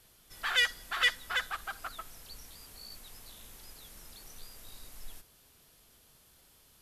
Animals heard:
Erckel's Francolin, Eurasian Skylark